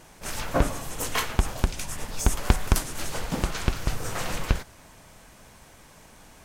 SCHOOL CLASSROOM AMBIENCE
COLLEGE CLASSROOM ENVIRONMENT
Students in class, whispering and writing. Chairs and backpack zippers are heard, the bell rings.
AMBIENTE AULA ESCUELA
Alumnos en clase, susurran y escriben. Se escuchan sillas y cremalleras de mochila, suena el timbre.
class, classroom, college, school, students, university